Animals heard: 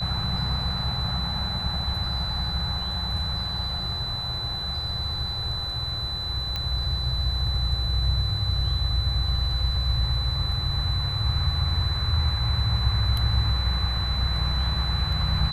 American Goldfinch, Eastern Towhee